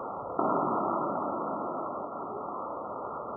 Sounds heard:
fireworks, explosion